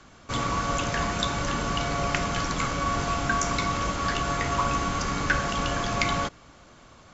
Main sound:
pump